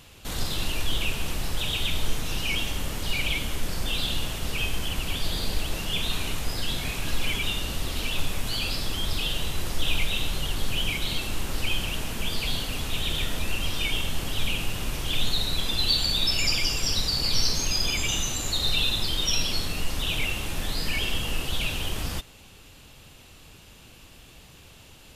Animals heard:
Eastern Wood pewee, Red-eyed Vireo, Winter Wren